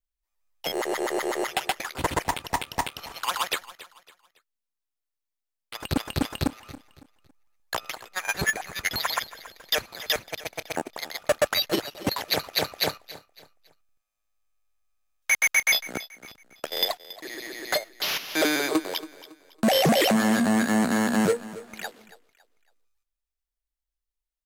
Speak Live Cut
My circuit bent speak and spell run through the live cut plug-in. Tons of possibilities here to cut it up for one shots are use bigger pieces for loops.
noise, speak, spell, circuit-bent, speak-n-spell, glitch